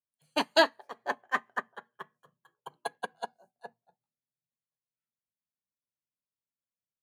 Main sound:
laughter